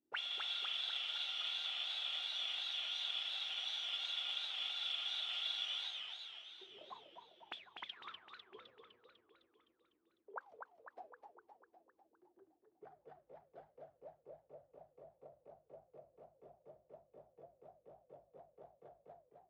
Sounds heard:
coffee machine